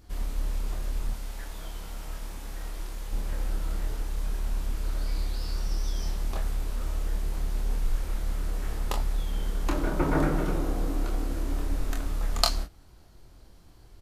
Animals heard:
Northern Parula, Red-winged Blackbird